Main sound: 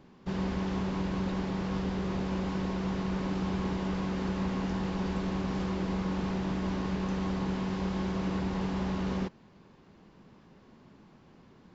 pump